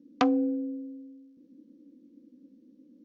maadal-01-taang
Recorded by the author! ताङ्ग
Microphone: lavalier microphone
Side of Maadal: Smaller Side
Fingers used: Index only
Hit type: open sound (leave the membrane right after hitting it)
Wikipedia Introduction:
taang, B-Scale